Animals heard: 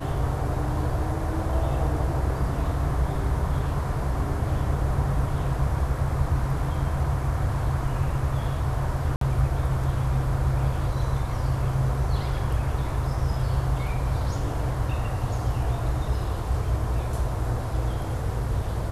Gray Catbird, unidentified bird